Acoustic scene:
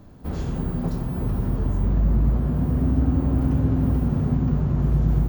bus